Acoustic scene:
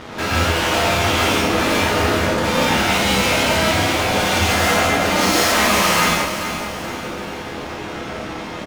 restaurant